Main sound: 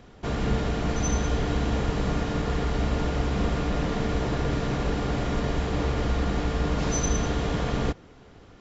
fan